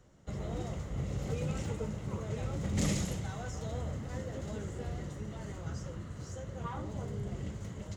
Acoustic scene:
bus